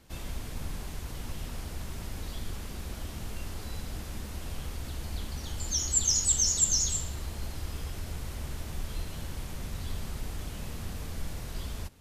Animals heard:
Black-and-white Warbler, Hermit Thrush, Ovenbird, Yellow-bellied Flycatcher, Yellow-rumped Warbler